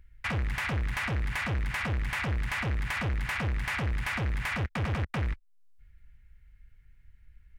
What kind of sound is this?
xKicks - Hummer
There are plenty of new xKicks still sitting on my computer here… and i mean tens of thousands of now-HQ distorted kicks just waiting to be released for free.
bass-drum, drum, hardcore, kick, distortion, hardstyle, distorted, techno, kickdrum, bass, bassdrum, gabber, beat, hard